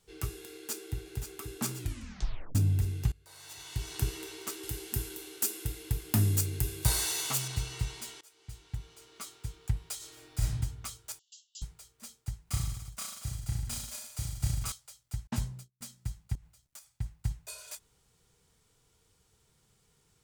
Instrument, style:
drum kit, latin